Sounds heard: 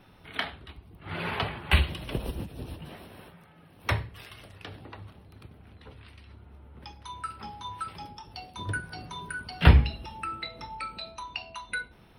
phone ringing, wardrobe drawer open close